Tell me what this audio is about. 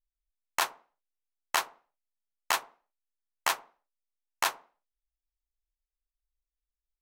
Mix Down Intro
intros, effect, sfx, sound, ringtone, loop, electronic, intro, jam, startup, digital, remix